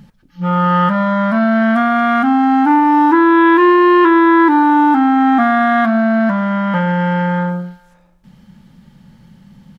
Clarinet - F major
Part of the Good-sounds dataset of monophonic instrumental sounds.
instrument::clarinet
note::F
good-sounds-id::7649
mode::major
Fmajor, clarinet, good-sounds, neumann-U87, scale